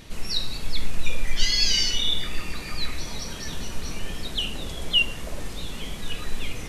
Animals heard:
Apapane, Hawaii Amakihi